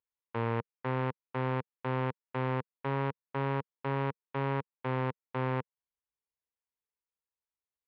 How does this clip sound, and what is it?
Dance Bass
I hope this is usable.
FL Studio 12 -> Harmor -> Default.
Tempo: 120bpm.
bass, dance, electro, electronic, harmor, loop, synth